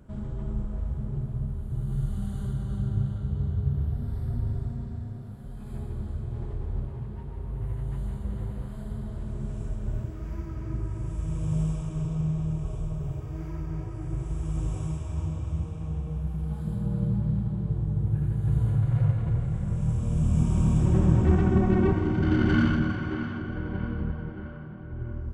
North Shaman Ambiance
North Shaman - Sound Design
SFX conversion Edited: Adobe + FXs + Mastered
Music
Free, Movie, Amb, Sound, Shaman, Dramatic, Voice, Cave, Public, North, Soundscape, Ambience, Atmosphere